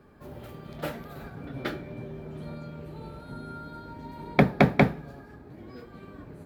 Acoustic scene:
cafe